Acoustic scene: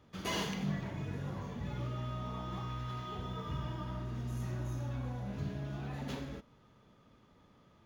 cafe